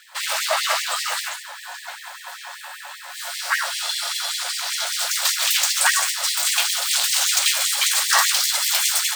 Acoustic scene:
restroom